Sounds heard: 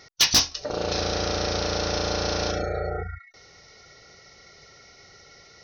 tools